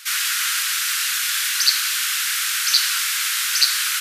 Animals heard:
Least Flycatcher